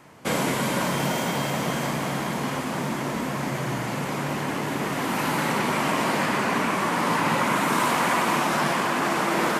highway cars fast on road